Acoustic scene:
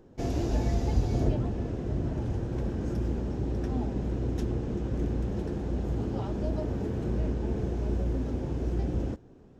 subway